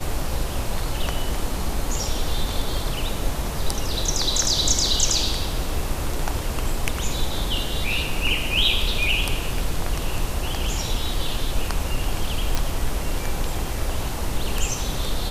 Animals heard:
Black-capped Chickadee, Hermit Thrush, Ovenbird, Red-eyed Vireo, Scarlet Tanager